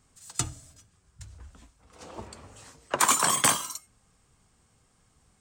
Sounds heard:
cutlery dishes